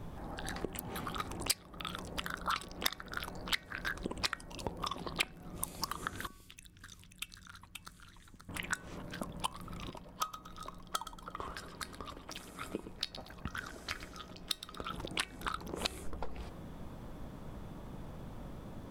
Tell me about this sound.
chewing gum
chewing on gum